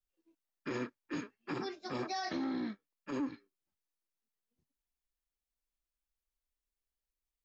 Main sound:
throat clearing